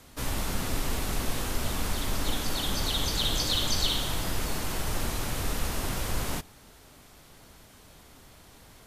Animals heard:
Ovenbird